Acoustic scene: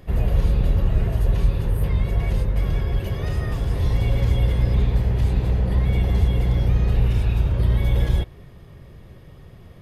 car